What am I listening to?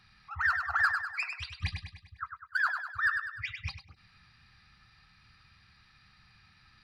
First I've scratch a piece of plastic with my fingernail.
Next I modify it: - remove the noise
- add echo
What's more I multiply these sample by 2.